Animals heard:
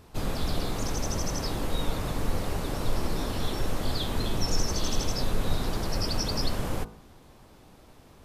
Mountain Chickadee, Red-breasted Nuthatch